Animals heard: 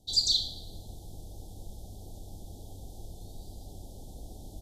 Hermit Thrush, Ovenbird